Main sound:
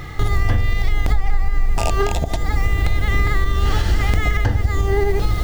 mosquito